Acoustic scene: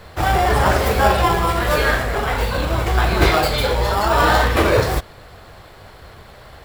cafe